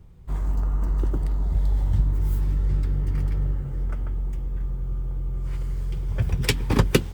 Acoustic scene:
car